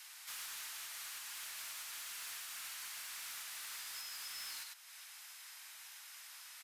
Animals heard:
Black-throated Green Warbler